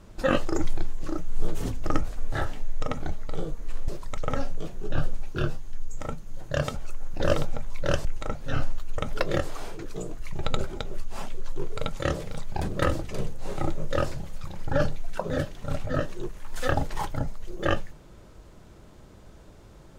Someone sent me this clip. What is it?
big pigs
pigs recorded on octava
brazil, countryside